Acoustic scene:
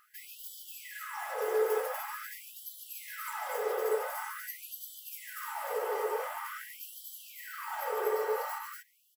restroom